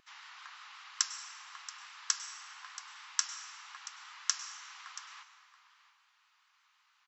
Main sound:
valve